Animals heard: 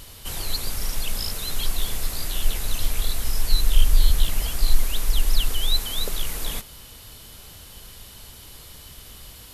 Eurasian Skylark